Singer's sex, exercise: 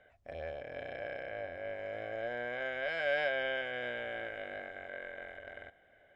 male, scales